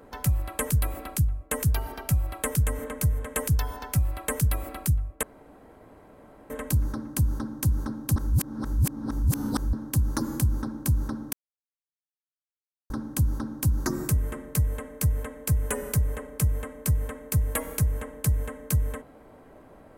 Big Room House Loop
just a big room drop loop with different variations and such.
You Don't have to, but its the most you could do :)
bounce, house